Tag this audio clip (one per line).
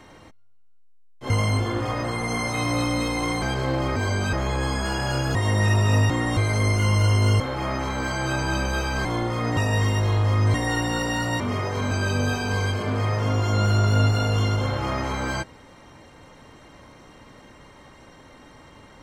orchestra
orchestral
violin
contrabass
strings
loops
ensemble
double
loop
classic